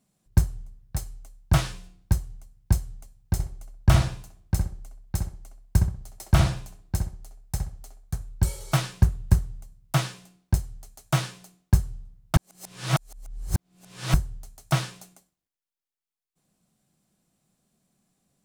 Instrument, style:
drum kit, rock